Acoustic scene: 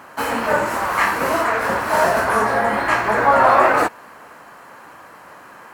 cafe